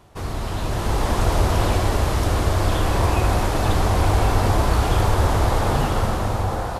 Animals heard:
Baltimore Oriole